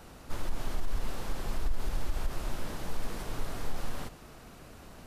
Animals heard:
Canada Warbler